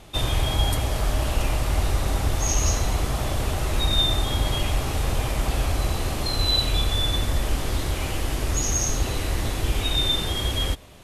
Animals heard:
Black-capped Chickadee